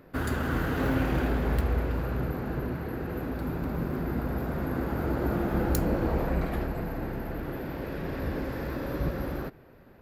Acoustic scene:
street